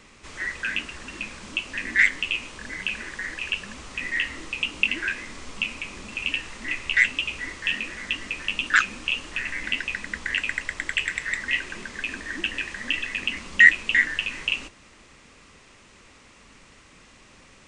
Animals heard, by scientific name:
Boana bischoffi, Leptodactylus latrans, Sphaenorhynchus surdus